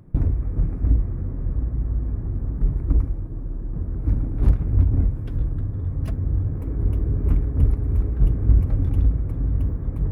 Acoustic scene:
car